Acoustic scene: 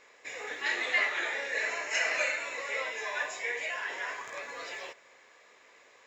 crowded indoor